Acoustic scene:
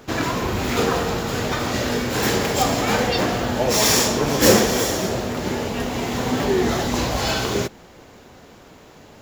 crowded indoor